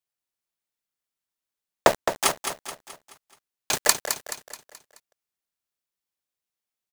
The latch door from an old coin-operated washing machine being opened. Series of instances.